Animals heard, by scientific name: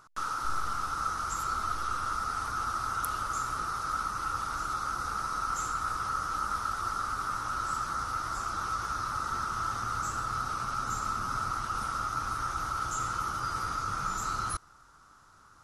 Magicicada septendecim